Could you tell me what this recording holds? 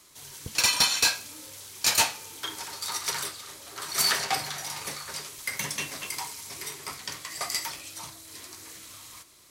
We will use this sounds to create a sound postcard.
barcelona, sonicsnaps, spain, doctor-puigvert, sonsdebarcelona